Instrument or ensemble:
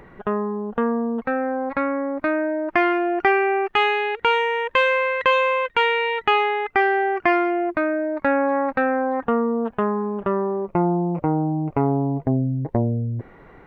electric guitar